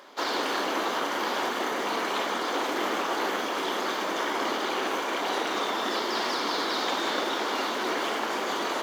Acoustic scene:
park